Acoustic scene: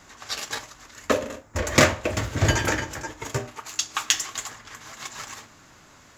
kitchen